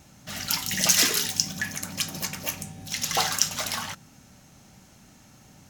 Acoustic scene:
restroom